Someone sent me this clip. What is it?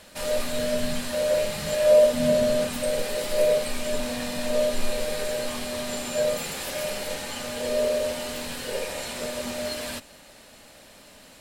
Recorded when using dust collector